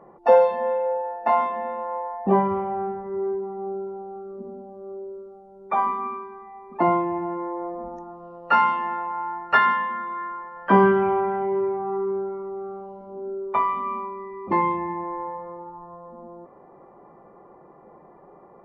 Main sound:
piano